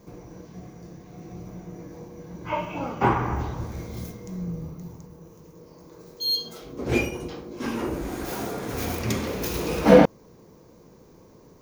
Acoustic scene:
elevator